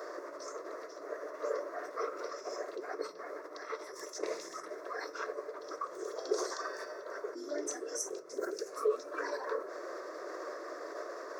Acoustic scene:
bus